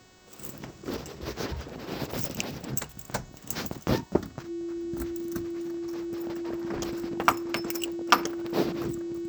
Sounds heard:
door open close, keychain